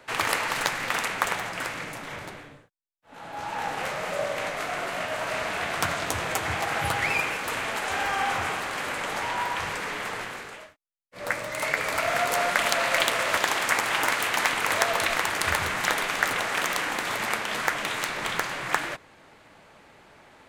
Applause recorded during Amaze festival 2015.